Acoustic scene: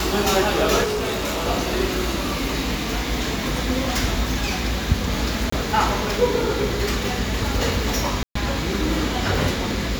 cafe